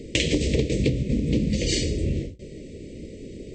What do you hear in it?
B 4 bowling ball rolling thunder
A rolling bowling ball that sounds a bit like thunder